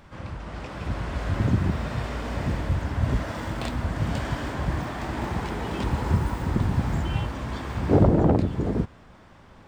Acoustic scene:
street